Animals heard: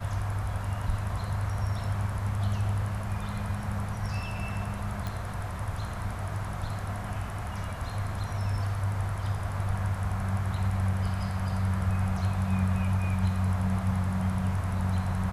Red-winged Blackbird, Tufted Titmouse